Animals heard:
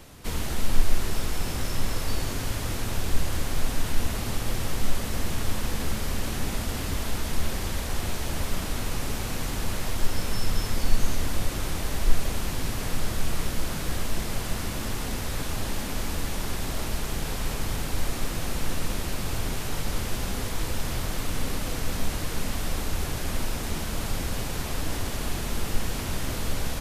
Black-throated Green Warbler